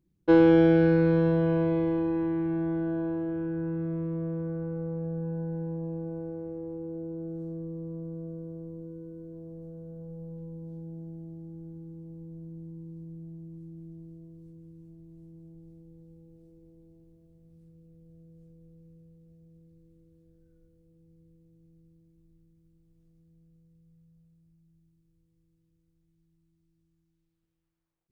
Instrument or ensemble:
grand piano